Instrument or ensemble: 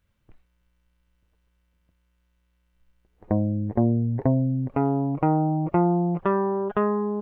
electric guitar